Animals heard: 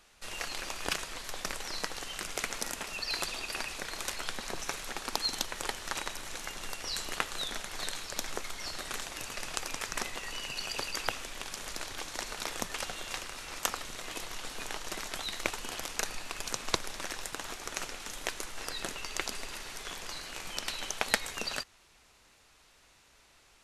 Apapane